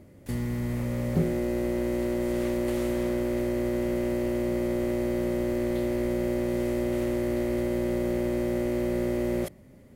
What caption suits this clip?
Older style Fluorescent Lamp with an inductive ballast in my workshop starting up at about 0°C
Recorded on a Zoom H4n using built-in mics and amplified in Audition by +15dB
You can easily decrease the volume if you want to just use it for ambiance.